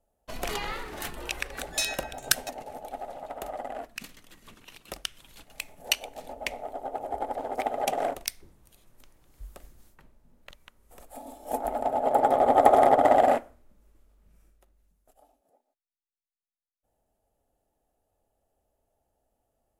SonicPostcard GEMSEtoy Prokop1 - 16:05:14 09.22
Switzerland, Sonic, Postcard, TCR